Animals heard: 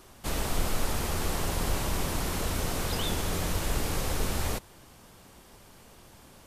Cassin's Vireo